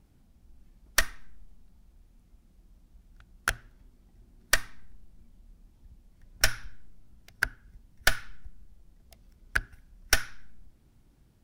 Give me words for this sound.
Turning a wall light switch on and off repeatedly
button, click, flip, lamp, light, light-switch, press, push, switch, switched, switches, switching, toggle, turn-off, turn-on